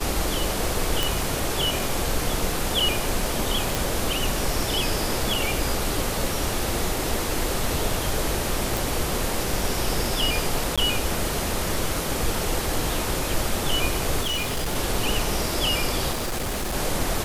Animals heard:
American Robin, Orange-crowned Warbler, Pacific-slope Flycatcher